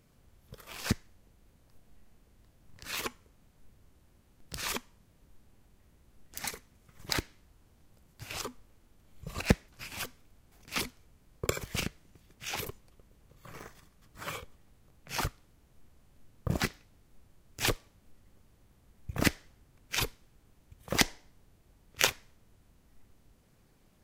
Unsheathing and sheathing a knife.
Recorded with Zoom H2. Edited with Audacity.
sheathing, attack, danger, drawing, metal, en-garde, strap, draw, duel, knife